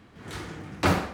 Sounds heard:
drawer open or close, domestic sounds and home sounds